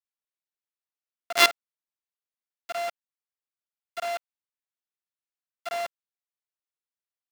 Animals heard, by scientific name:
Ephippiger diurnus